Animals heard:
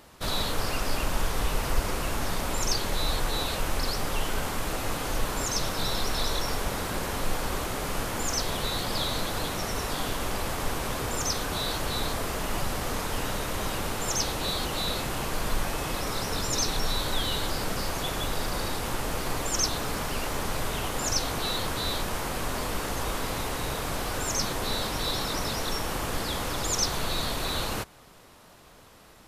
Dusky Flycatcher, Green-tailed Towhee, Mountain Chickadee, Red-breasted Nuthatch, Western Tanager, Yellow-rumped Warbler